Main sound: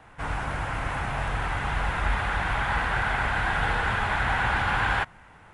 train